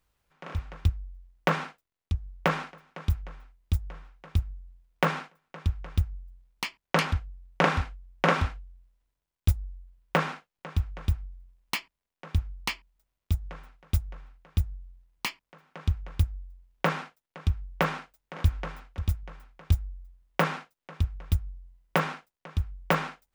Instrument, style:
drum kit, hiphop